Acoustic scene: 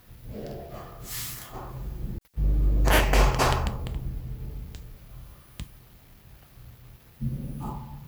elevator